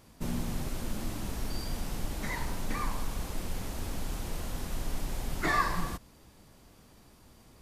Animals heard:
Black-throated Green Warbler